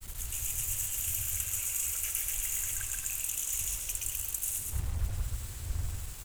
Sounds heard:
sink (filling or washing), domestic sounds and home sounds